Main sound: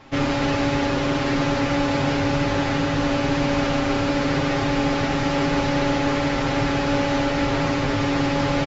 fan